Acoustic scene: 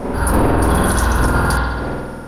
kitchen